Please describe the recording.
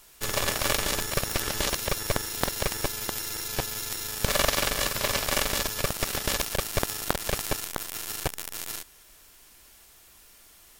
Sounds made by an unearthly creature... All sounds were synthesized from scratch.